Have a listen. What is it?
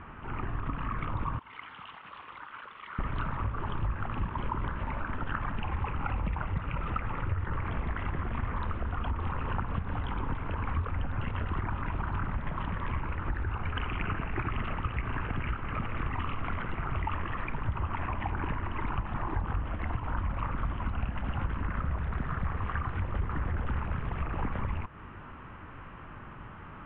08 Stream, Dense Liquid, Trickling, Flowing, Underwater, Dive Deep 2 Freebie
ambience, deep, diver, ocean, pool, scuba, sea, underwater, water